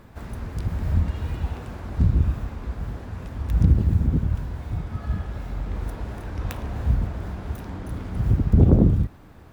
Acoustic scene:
residential area